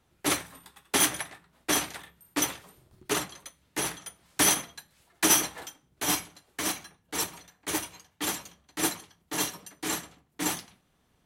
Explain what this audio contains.
Bucket Of Scrap Metal Rattles
Bang, Boom, Crash, Friction, Hit, Impact, Metal, Plastic, Smash, Steel, Tool, Tools